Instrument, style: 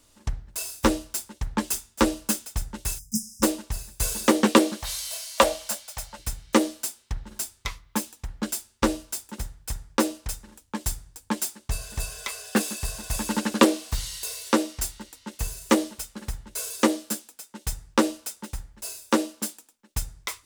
drum kit, soul